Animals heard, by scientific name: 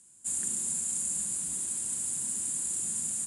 Tettigonia viridissima